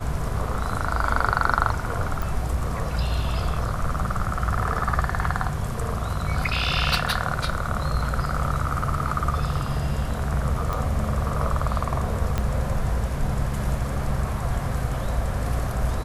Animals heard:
Eastern Phoebe, Red-winged Blackbird